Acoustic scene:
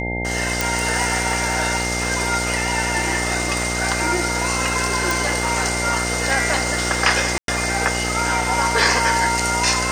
restaurant